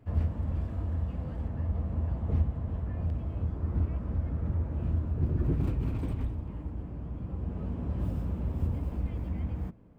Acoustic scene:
bus